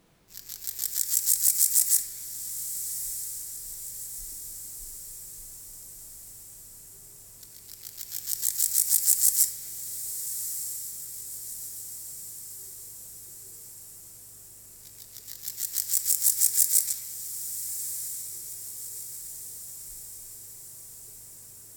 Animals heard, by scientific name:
Pseudochorthippus parallelus